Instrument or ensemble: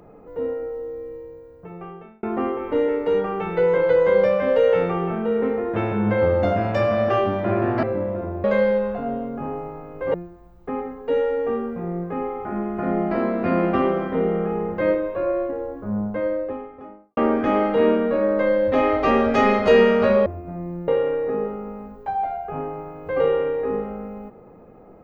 solo piano